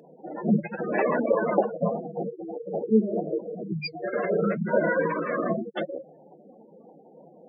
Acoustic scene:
elevator